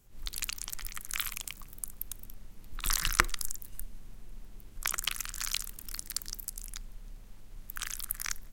Schmatzschmatz dry
The sound of noodles (with sauce) touched by a spoon. Recorded with two RHODE NT 5 directly into a Presonus Firepod.
noise, larva, unprocessed, disgusting, schmatz, noodles